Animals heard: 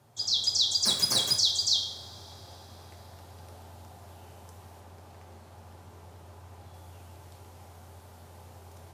Blue-headed Vireo, Ovenbird